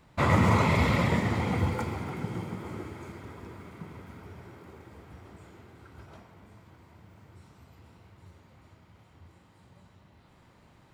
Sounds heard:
vehicle